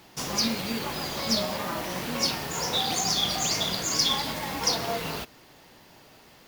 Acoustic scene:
park